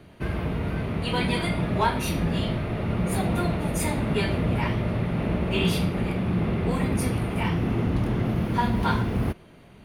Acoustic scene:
subway